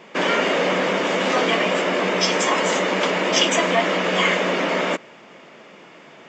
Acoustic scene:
subway